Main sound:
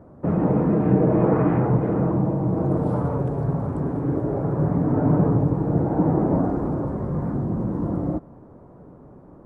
airplane